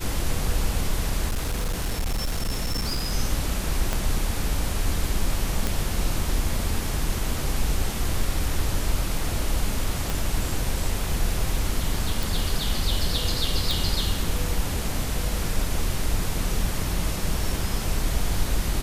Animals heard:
Black-throated Green Warbler, Blackburnian Warbler, Ovenbird